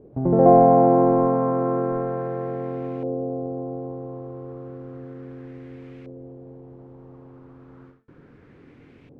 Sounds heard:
guitar, plucked string instrument, musical instrument, music